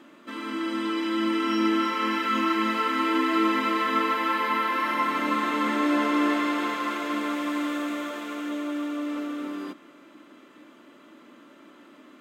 PADS & CINEMATIC PERCUSSIONS
Tools of Choice: Omnisphere & Damage. 100BPM
pad, soundscape